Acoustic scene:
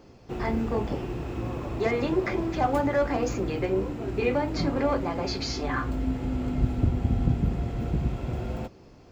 subway